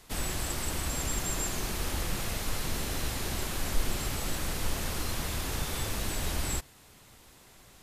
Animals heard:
Golden-crowned Kinglet, Mountain Chickadee